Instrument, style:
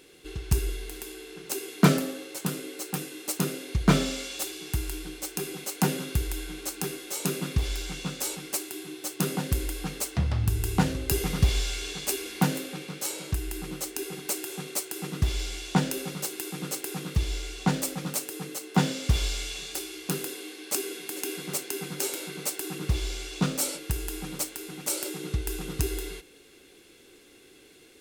drum kit, jazz